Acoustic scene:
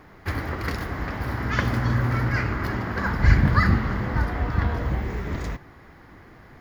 residential area